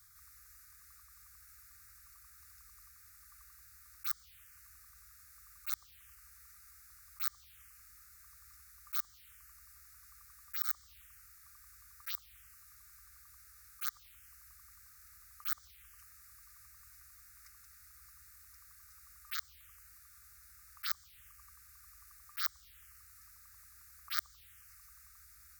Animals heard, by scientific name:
Poecilimon zimmeri